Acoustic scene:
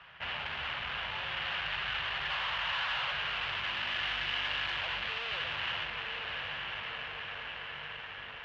street